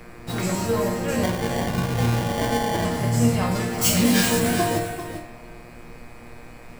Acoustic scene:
cafe